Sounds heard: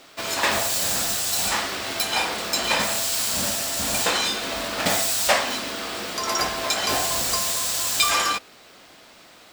cutlery dishes, phone ringing, vacuum cleaner